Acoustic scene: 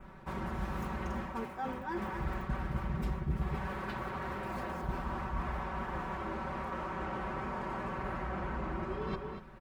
street